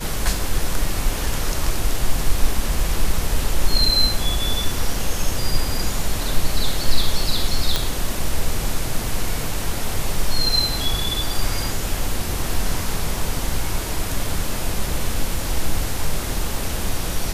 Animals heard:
Black-capped Chickadee, Black-throated Green Warbler, Ovenbird